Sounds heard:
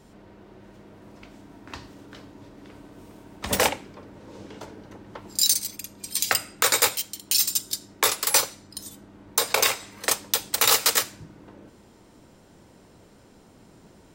cutlery dishes, footsteps, wardrobe drawer open close